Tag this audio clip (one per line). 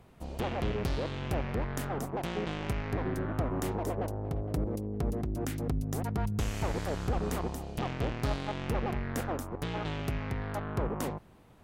130bpm
Db
loop
major
music
reasonCompact